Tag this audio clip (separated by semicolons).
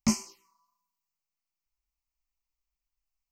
13x3; audix; d6; drum; fuzzy; multi; sample; snare; tama; velocity